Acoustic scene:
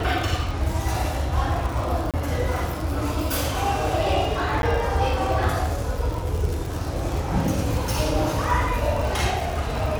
restaurant